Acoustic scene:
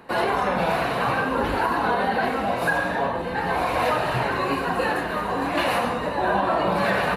cafe